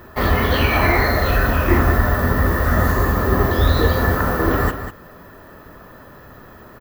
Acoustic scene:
park